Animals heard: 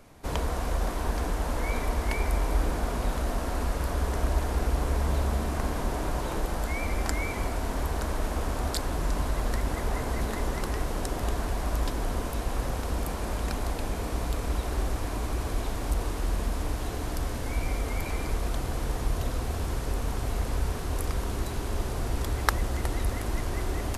Tufted Titmouse, White-breasted Nuthatch